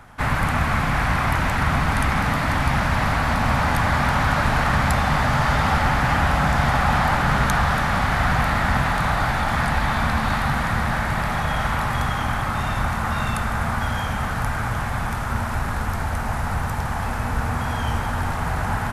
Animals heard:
Blue Jay